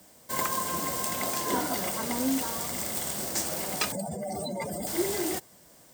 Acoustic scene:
restaurant